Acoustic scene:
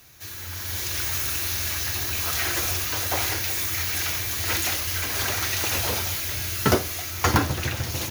kitchen